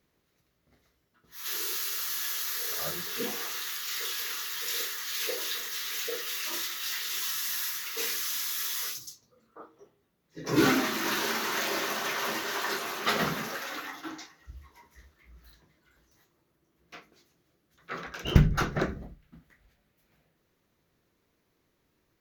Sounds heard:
door open close, running water, toilet flushing